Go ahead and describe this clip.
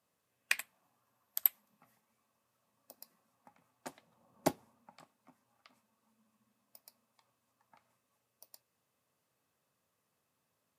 Few (realistic) clicks on a keyboard. Go ahead and do whatever you want with this.
key, keyboard, typing, type, computer, click, keys